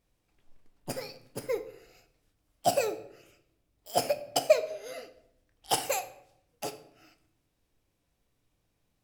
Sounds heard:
cough, respiratory sounds